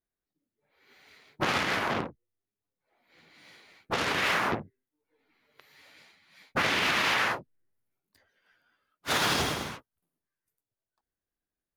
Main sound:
sigh